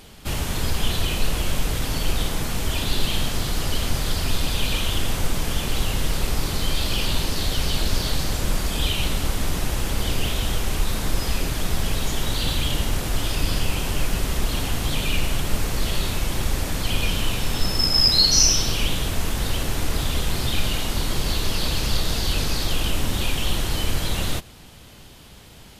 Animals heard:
Black-throated Green Warbler, Ovenbird, Red-eyed Vireo